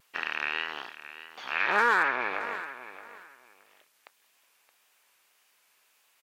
I have three cats, one of which is a small 16 years old lady. The Norwegian Forest cat weighs four times more, and he is not afraid of the small female, with one exception; when she got a bad day and explodes for nothing, you'd better not getting too close!